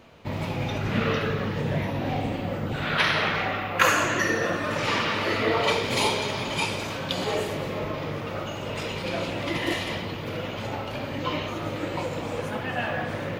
Recorded in a cafe in a large Victorian room